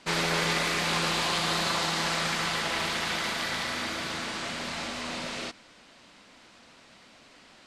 police chopper4 cat puke
Police helicopter and a dozen cop cars, including a K-9 unit searching the hood, recorded with DS-40 and edited in Wavosaur. Cops circling the block in cars as chopper passes overhead from the balcony.